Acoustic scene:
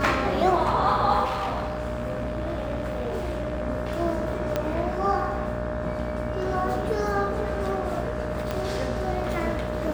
subway station